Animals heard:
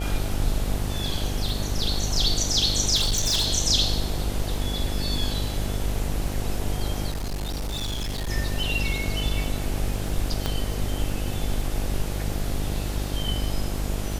Blue Jay, Hermit Thrush, Indigo Bunting, Ovenbird